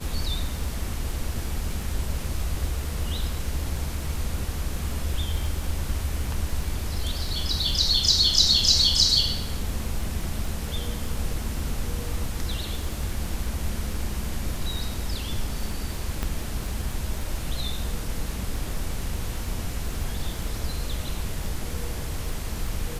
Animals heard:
Black-throated Green Warbler, Blue-headed Vireo, Ovenbird